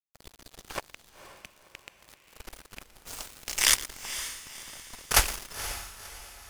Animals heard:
Black-throated Green Warbler, Ovenbird